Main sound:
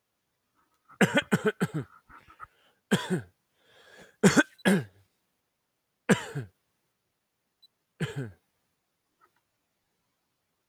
cough